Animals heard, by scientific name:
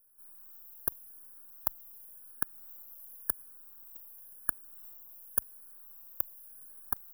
Poecilimon jonicus